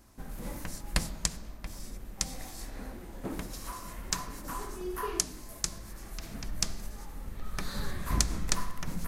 SonicSnap SASP AgataLitang
Field recordings from Santa Anna school (Barcelona) and its surroundings, made by the students of 5th and 6th grade.